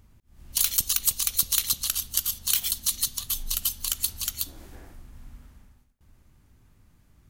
mySound TBB Tuncay
Sounds from objects that are beloved to the participant pupils at the Toverberg school, Ghent
The source of the sounds has to be guessed, enjoy.
belgium, cityrings, toverberg